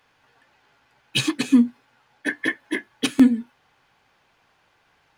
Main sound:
throat clearing